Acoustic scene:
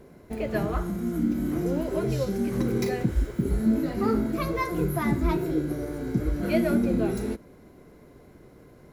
restaurant